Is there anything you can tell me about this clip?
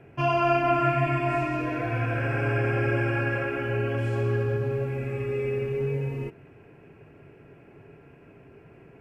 voz na basílica arranjada
reversal a song for a wedding in a church
church, reversal, singing